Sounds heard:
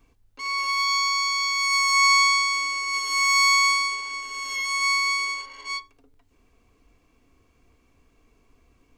bowed string instrument, musical instrument, music